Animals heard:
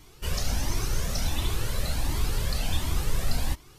Black-throated Blue Warbler, Red-eyed Vireo